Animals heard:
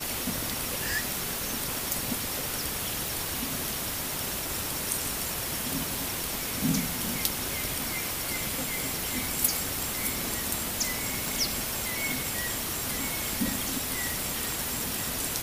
African Gray Hornbill